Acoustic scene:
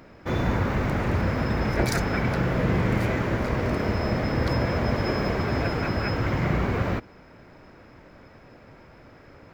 street